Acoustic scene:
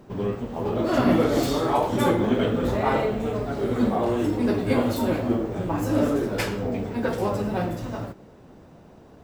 restaurant